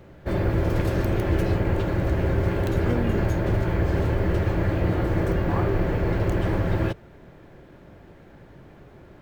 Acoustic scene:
bus